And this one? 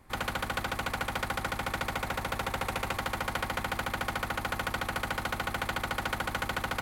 Vehicle Motor Pump Idle Engine Stereo 02
Motor Pump - Idle - Loop.
Gear: Tascam DR-05.
car, engine, generator, idle, industrial, loop, machine, machinery, mechanical, motor, power, pump